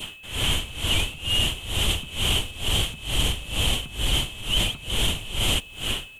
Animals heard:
Blue-naped Mousebird